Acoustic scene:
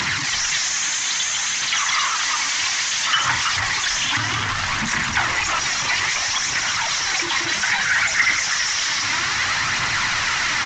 kitchen